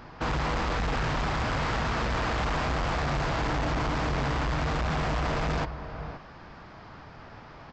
Binaural ambience outdoor alley patio next to highway
8.5 minutes of sitting on a patio next to busy I-35 at night. 'Binaural'-esque rig using micbooster clippy lavs stuck into silicone ears into a Zoom H6.
primo, street, field-recording, micbooster, cars, road, street-noise, alley, interstate, binaural, turnpike, city-noise, overpass, noise, ambience, wind, em272, stereo, urban, patio, highway, traffic, city, clippy, outdoor